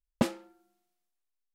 For each microphone choice there are eleven velocity layers. The loudest strike is also a rimshot. The microphones used were an AKG D202, an Audio Technica ATM250, an Audix D6, a Beyer Dynamic M201, an Electrovoice ND868, an Electrovoice RE20, a Josephson E22, a Lawson FET47, a Shure SM57 and a Shure SM7B. The final microphone was the Josephson C720, a remarkable microphone of which only twenty were made to mark the Josephson company's 20th anniversary. Placement of mic varied according to sensitivity and polar pattern. Preamps used were Amek throughout and all sources were recorded directly to Pro Tools through Frontier Design Group and Digidesign converters. Final editing and processing was carried out in Cool Edit Pro.